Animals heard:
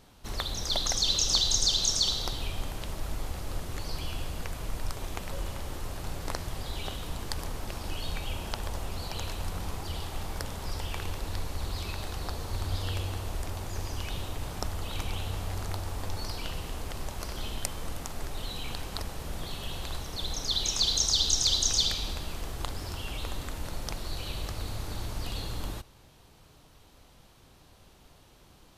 Ovenbird, Red-eyed Vireo